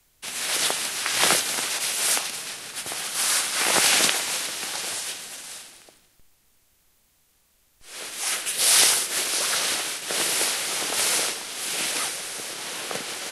Clothing Rustle Nylon
rustle, Nylon, cloth, cotton, movement, clothes, foley, dressing, acrylic, clothing, jacket, handle